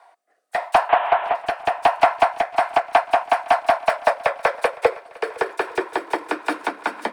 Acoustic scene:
kitchen